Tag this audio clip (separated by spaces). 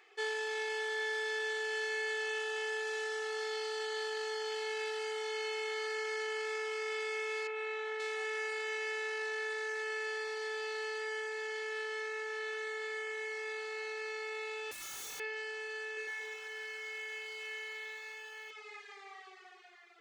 ambient recording syren noise field